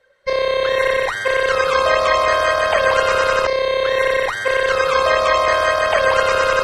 Taken from an improve session on my old Jx-8p synthesizer that was sampled straight into my k2000. This one is higher notes.
loop, instrumental, analog, instrument, synth